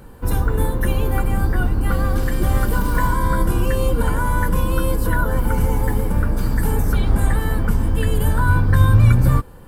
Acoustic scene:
car